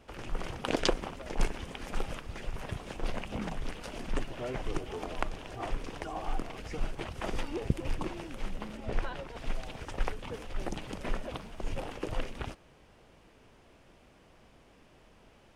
Recorded onto a minidisc at a protest to save Anvil hill in Australia from more mining endevours. Group of 5 walking to make a human sign that says "save Anvil Hill." Features some talking.